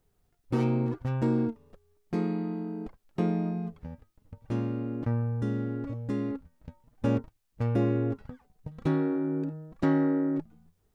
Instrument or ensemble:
acoustic guitar